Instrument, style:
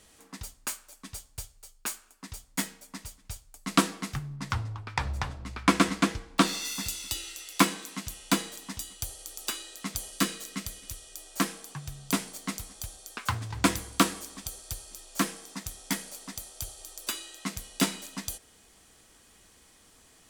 drum kit, middleeastern